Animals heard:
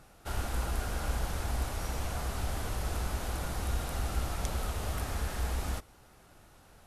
Canada Goose